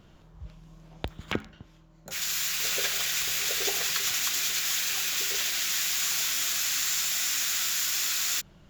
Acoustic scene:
restroom